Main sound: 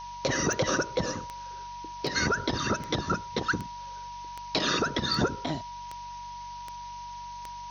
cough